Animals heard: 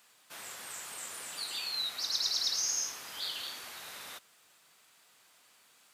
Black-throated Blue Warbler, Blackburnian Warbler, Red-eyed Vireo